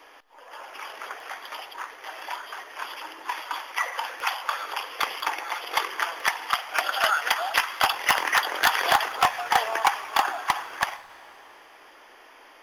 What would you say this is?
Horse trot
Mobile phone (my sony ericsson) recorded a horse drawn buggy coming to a halt at the place they wait at St Stephens Green north
live, tourism, field-recording, transport, mobile-recorded